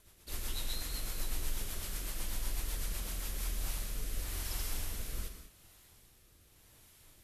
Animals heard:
Eurasian Skylark